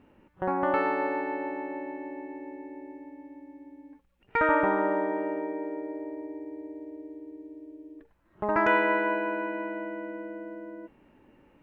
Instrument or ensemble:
electric guitar